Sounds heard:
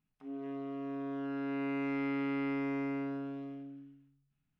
wind instrument and woodwind instrument, musical instrument, music